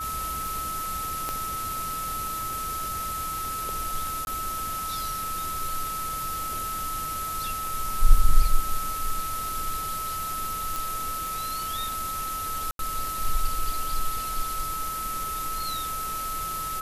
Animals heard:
Hawaii Amakihi